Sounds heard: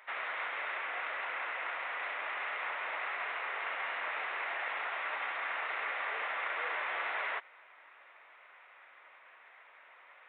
bus, motor vehicle (road), vehicle